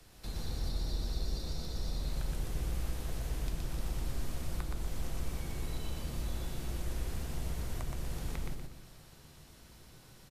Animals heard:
Hermit Thrush, Ovenbird